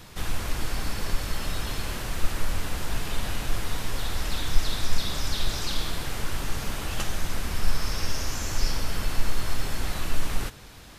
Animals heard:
Dark-eyed Junco, Northern Parula, Ovenbird